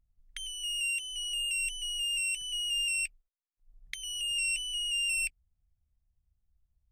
Toy Gun 4
A tiny toy gun recorded in my vocal booth.
Recorded with a RØDE NT-2A.